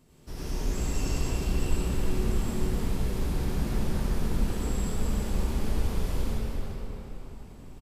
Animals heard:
Golden-crowned Kinglet, Northern Parula, Red-winged Blackbird